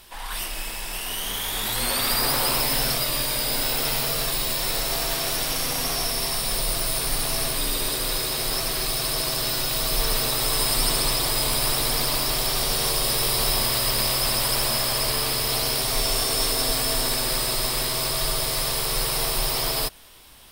Quadrocopter recorded in a TV studio. Sennheiser MKH416 into Zoom H6.